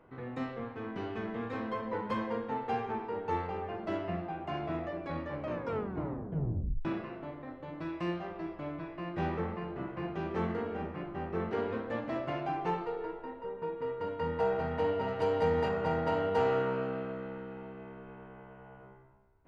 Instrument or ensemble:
solo piano